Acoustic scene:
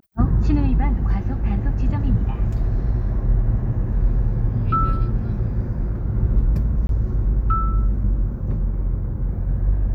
car